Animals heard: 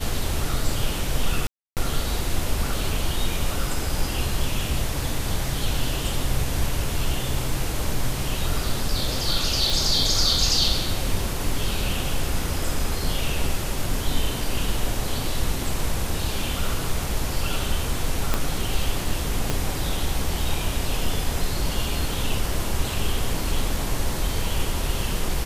American Crow, Black-throated Green Warbler, Ovenbird, Red-eyed Vireo